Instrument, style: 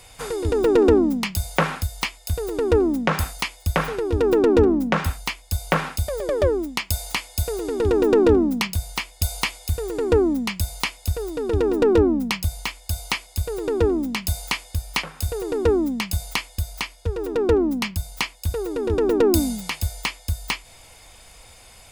drum kit, latin